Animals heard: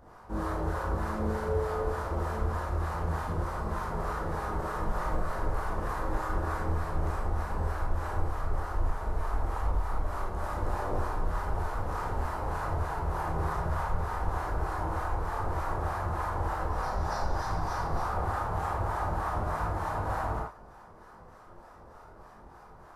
Swamp Sparrow